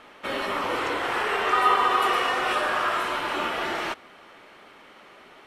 in front of dean's office200910
20.09.2010: about 11.00. I am waiting for Mrs Hania from PhD dean's office. I was trying to set my last doctoral exam. Near of me some guy was talking by his mobile. In the background other guy was whistling the French anthem.
deans-office, echo, faculty-of-history, french-anthem, hall, people, poland, poznan, steps, university, voice, waiting, whistle